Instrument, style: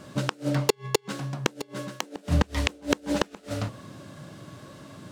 drum kit, funk